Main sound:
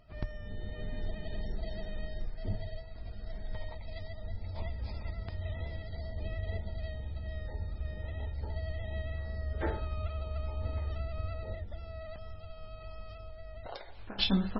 mosquito